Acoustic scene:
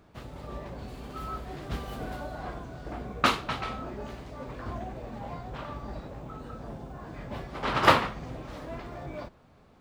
crowded indoor